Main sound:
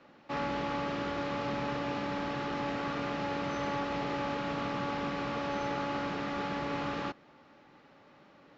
fan